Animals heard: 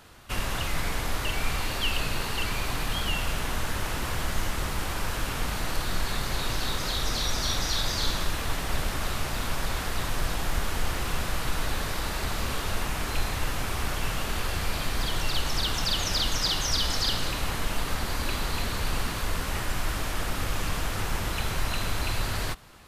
American Robin, Black-throated Green Warbler, Ovenbird, Pine Warbler